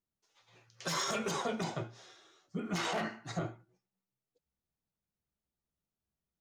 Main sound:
cough